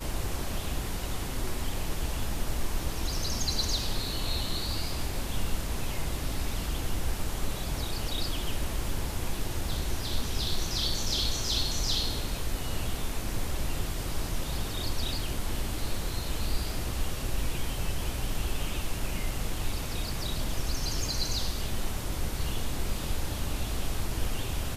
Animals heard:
Black-throated Blue Warbler, Chestnut-sided Warbler, Mourning Warbler, Ovenbird, Red-eyed Vireo